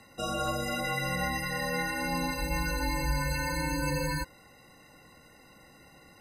Using the white spray with the harmonics on I drew two squiggly lines across the image horizontally, then flipped the image 90 degrees counter-clockwise, then with a wide dark brush I darkened some areas of the image to make the sound progress for a narrow band continuous noise to a full bandwidth squiggly kind of noise.